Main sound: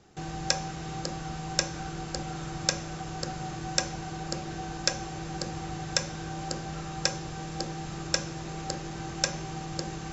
valve